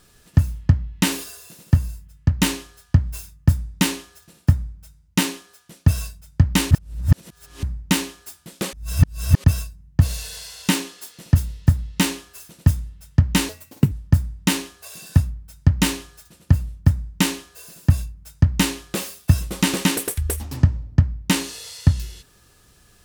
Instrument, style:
drum kit, rock